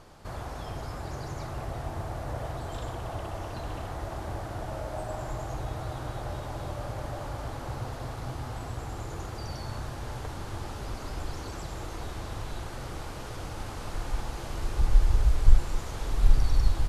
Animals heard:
Belted Kingfisher, Black-capped Chickadee, Red-winged Blackbird, Yellow Warbler